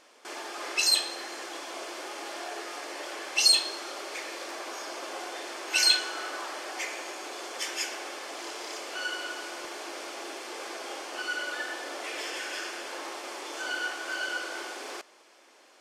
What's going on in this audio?
High-pitched calls from a Black-necked Aracari, with other birds including a toucan in the background. Recorded with a Zoom H2.